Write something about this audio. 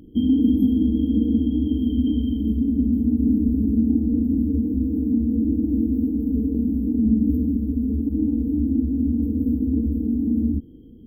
ambient, tense soundscapes and rumbles based on ambient/soundfield microphone recording inside a running train.
ambience, atmosphere, cinematic, dark, eerie, electronic, intro, metro, noise, processed, reverb, rumble, sci-fi, soundscape, strange, subway, theatre, train